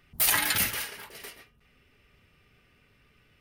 bicycle crash 2
Recorded for a bicycle crash scene. Made by dropping various pieces of metal on asphalt and combining the sounds. Full length recording available in same pack - named "Bike Crash MEDLEY"
impact, clang, hit, fall, drop, metal, bike, percussion, metallic, machinery